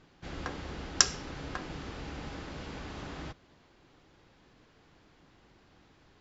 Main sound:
valve